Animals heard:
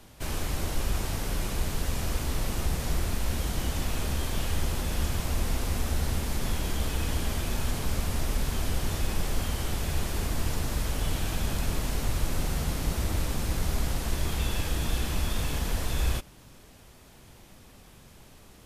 Blue Jay